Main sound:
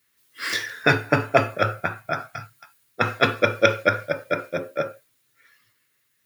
laughter